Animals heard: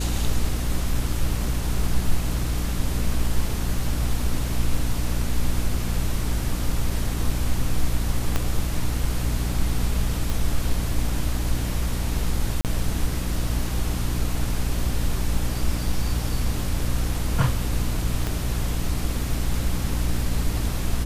Yellow-rumped Warbler